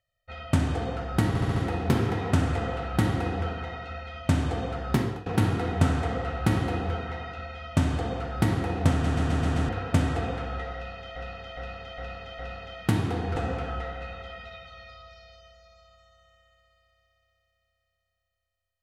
Big rythmic toms with bell-like resonances
energetic, cyborg, drums, dramatic